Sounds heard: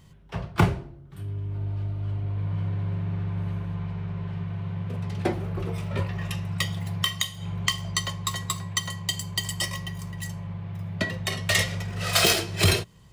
cutlery dishes, microwave